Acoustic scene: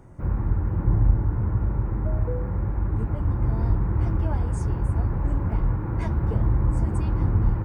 car